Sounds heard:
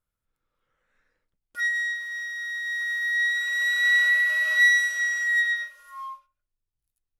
wind instrument and woodwind instrument, musical instrument, music